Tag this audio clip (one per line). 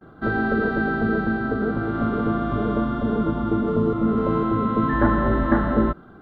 newage
electronic
electro
analog
sound-effect
phat
track
elektro
game
soundtrack
fx
noise
processed
filter
soundesign
synth
music